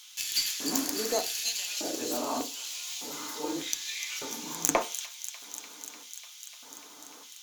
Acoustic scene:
restaurant